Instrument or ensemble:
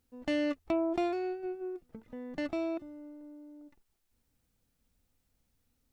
acoustic guitar